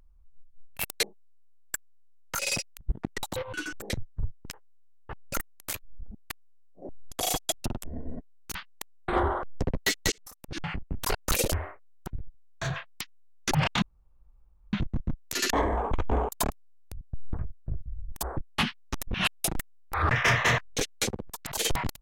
John, don't move the audiokitchenware... it is driving me crazy!
My machine seems to shove around things in the kitchendrawer